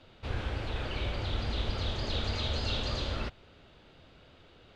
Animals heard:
Gray Catbird, Ovenbird